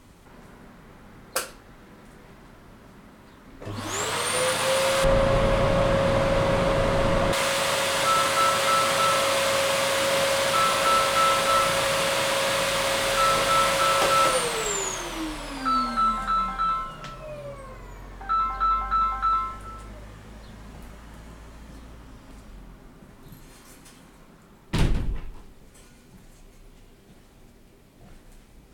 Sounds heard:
light switch, phone ringing, vacuum cleaner, window open close